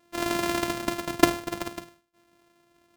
Floor cracking sound